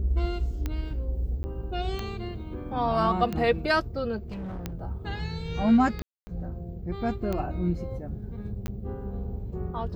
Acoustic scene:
car